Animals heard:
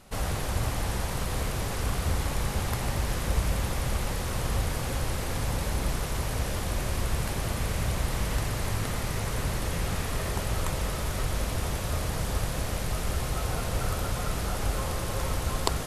Canada Goose